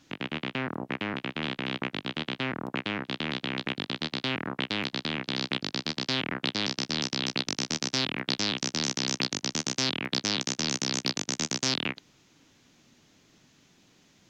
TB303 Made with Acid machine 130BPM
techno, loop, acid, house, tb303, tb303squarewave, retro, 303, squarewave, bassline, synth, electronic